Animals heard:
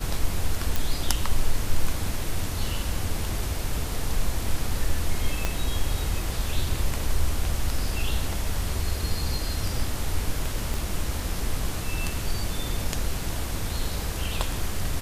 Hermit Thrush, Red-eyed Vireo, Yellow-rumped Warbler